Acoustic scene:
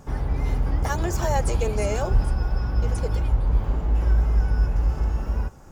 car